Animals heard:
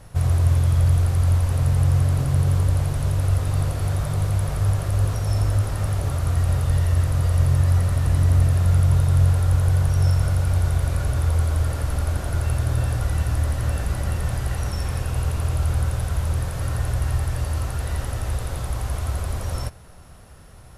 Red-winged Blackbird